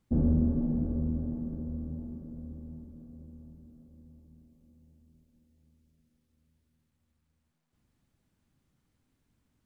scary background 4
creepy, drama, Gothic, horror, scary, sinister, terrifying, weird